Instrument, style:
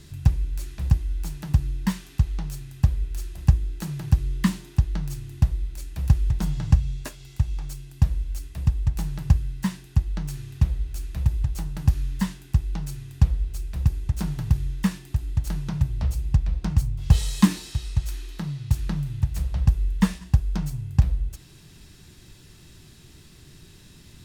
drum kit, jazz